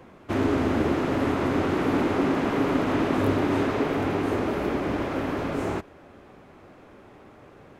USJ Architecture Field Recording - Group 2 (2016)
Field Recording for the “Design for the Luminous and Sonic Environment” class at the University of Saint Joseph - Macao SAR, China.
The Students conducting the recording session were: Eugenio Fiumi and Sara Faria Rodesky
Soundscape, University-of-Saint-Joseph, Underground, Macau, Field-Recording